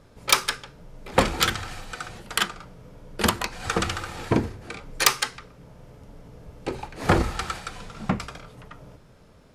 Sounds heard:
drawer open or close, domestic sounds and home sounds